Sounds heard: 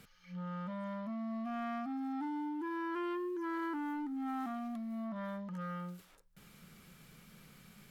wind instrument and woodwind instrument, musical instrument, music